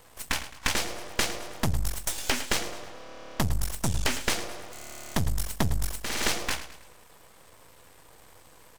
Kick ass Drum Loop